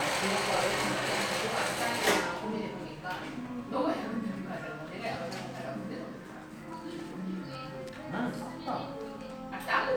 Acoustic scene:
crowded indoor